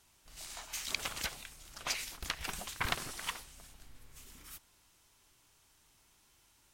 This is a mix of 3 different people turning book pages, like say in a library.
multiple, page, pages, turning